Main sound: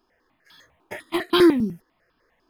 throat clearing